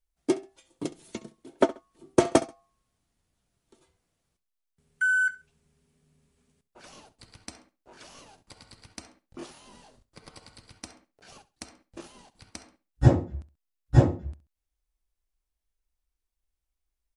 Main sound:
beep or bleep